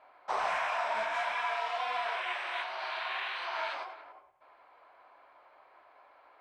Jump scare sound used for unit 73- Sound For Computer Games
I made this sound by recording voice when I was raging playing video game, I pitched it down to like -20% + added reverb
■Audacity
■Blue Yeti
■Made at home, when playing game (Arma 3)
audacity, deep, horror, human, jump, pitch, reverb, scare, scary, scream, unit78, voice